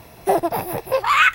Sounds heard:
laughter, human voice